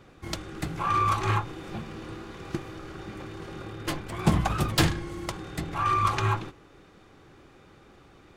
Recording of a bookletizer, which is a device that staples and folds paper, making a simple booklet.